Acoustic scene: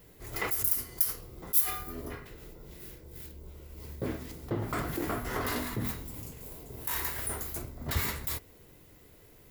elevator